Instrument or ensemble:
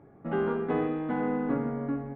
solo piano